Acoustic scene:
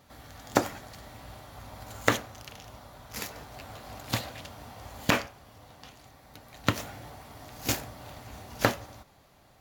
kitchen